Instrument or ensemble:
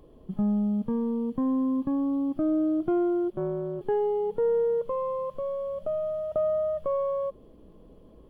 electric guitar